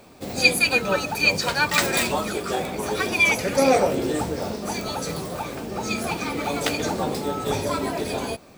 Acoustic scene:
crowded indoor